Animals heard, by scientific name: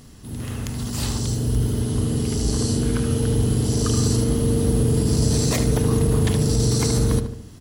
Neotibicen robinsonianus